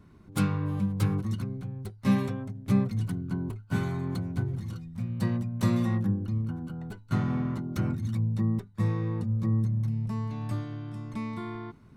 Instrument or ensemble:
acoustic guitar